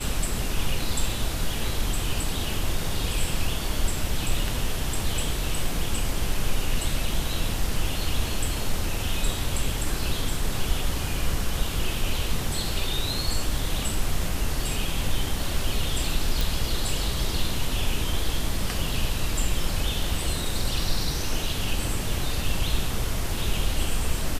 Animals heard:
Black-throated Blue Warbler, Eastern Wood pewee, Ovenbird, Red-eyed Vireo, Unknown